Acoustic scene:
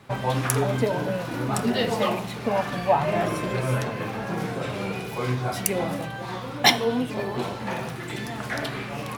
crowded indoor